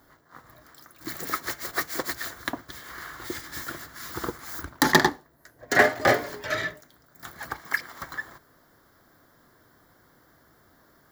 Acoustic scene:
kitchen